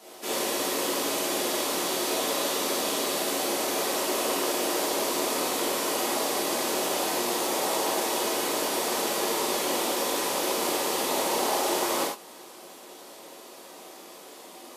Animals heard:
Ovenbird